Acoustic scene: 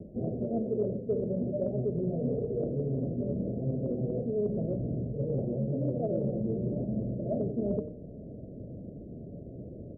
crowded indoor